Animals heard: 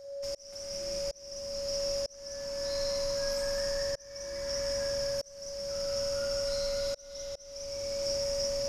Dusky-capped Greenlet, Hauxwell's Thrush, Thrush-like Wren, White-throated Toucan, Wing-barred Piprites